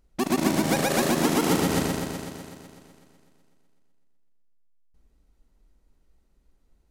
Retro Game Sounds SFX 129
shoot, sounddesign, soundeffect, freaky, sound, sfx, retrogame, weapon, sci-fi, fx, effect, gameover, electric, pickup, gun